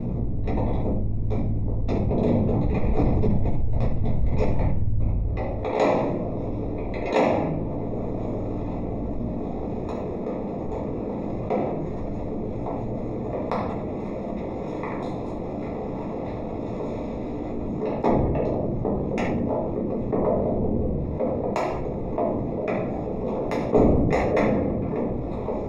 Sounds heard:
door open close, footsteps, keychain